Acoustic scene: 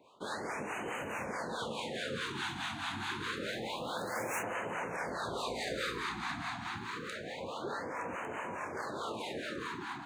street